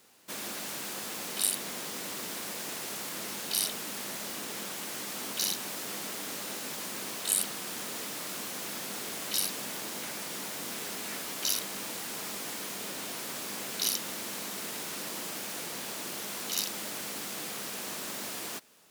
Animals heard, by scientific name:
Chorthippus brunneus